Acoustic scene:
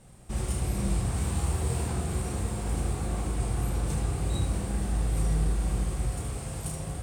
bus